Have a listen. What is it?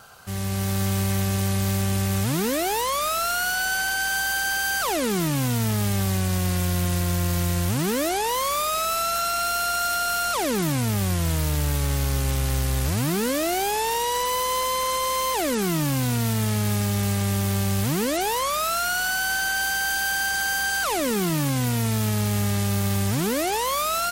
minibrute-test
Glide test with Arturia Minibrute with Yamaha Clavinova. July 19, 2019. Key of G major.
loop, arturia, minibrute, yamaha, piano, electronic, digital, glide, clavinova